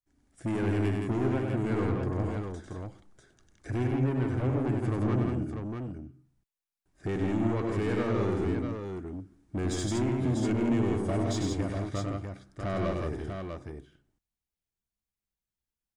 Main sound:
speech